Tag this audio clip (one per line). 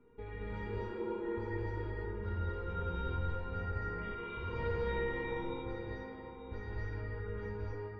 Experimental
Loop